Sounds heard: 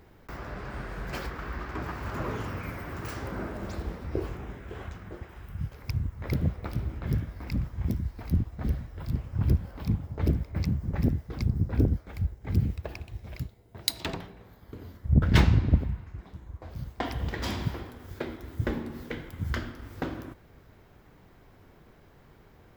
door open close, footsteps